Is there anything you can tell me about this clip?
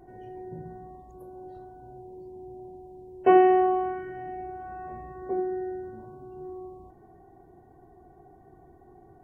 Piano Note 1
F-sharp piano.
{"fr":"Note de Piano 1","desc":"Un Fa dièse joué au piano.","tags":"piano fa diese note musique instrument"}